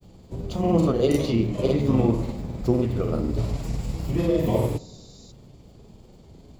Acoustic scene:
restaurant